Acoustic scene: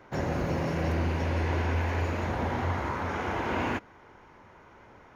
street